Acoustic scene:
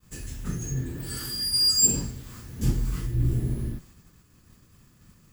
elevator